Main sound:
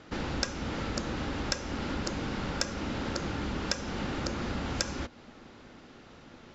valve